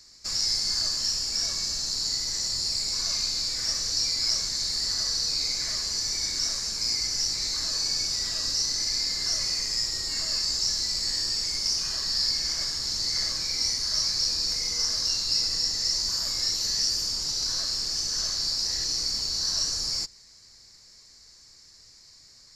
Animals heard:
Black-faced Antthrush, Hauxwell's Thrush, Mealy Parrot, unidentified bird